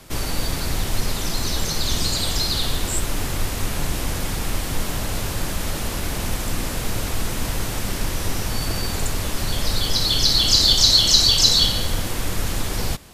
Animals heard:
Black-throated Green Warbler, Blackburnian Warbler, Ovenbird